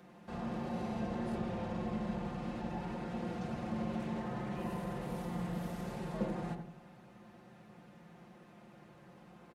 copenhagen central trainstation about to board
Recording from the train station, with a couple of departures. Sony HI-MD walkman MZ-NH1 minidisc recorder and two Shure WL183
ambient, central, chat, chatter, copenhagen, cph, departure, dragging, dsb, dsb-sound, field-recording, fieldrecording, footsteps, human, humans, luggage, pedestrian, pedestrians, people, station, steps, suitcase, talk, traffic, train, trains, travelers, trolley, walk, walking